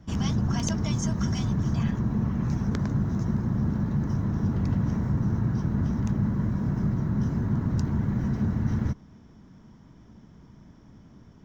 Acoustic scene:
car